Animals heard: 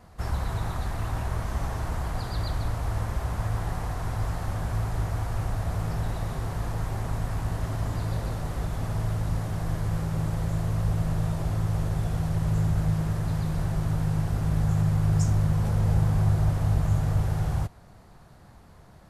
American Goldfinch, Red-eyed Vireo, unidentified bird